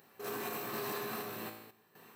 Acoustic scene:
street